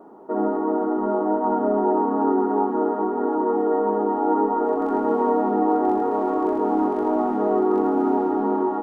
One in a series of strange ambient drones and glitches that once upon a time was a Rhodes piano.
ambient, drone, glitch, quiet, relaxing, rhodes, sound-design, synthesis